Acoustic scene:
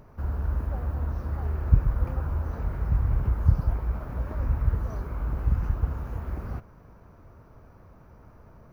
park